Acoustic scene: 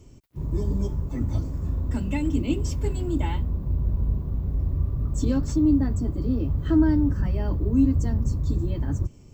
car